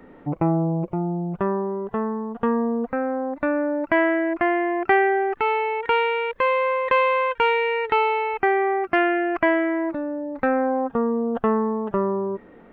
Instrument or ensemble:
electric guitar